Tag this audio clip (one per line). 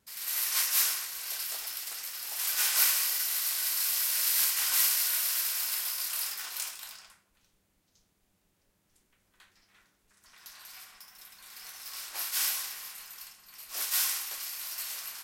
ambience
de
field-recording
homemade
lluvia
nature
palo
rain
rainstick